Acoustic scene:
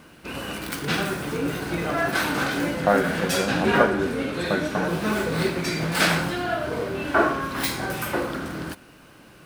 crowded indoor